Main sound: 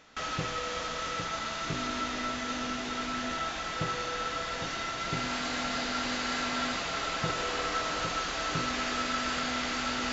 slide rail